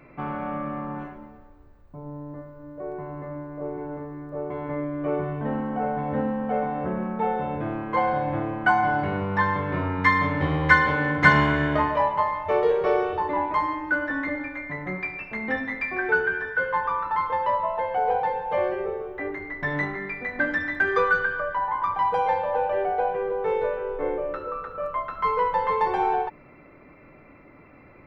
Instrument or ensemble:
solo piano